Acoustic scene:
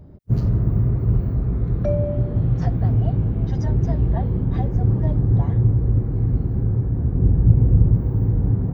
car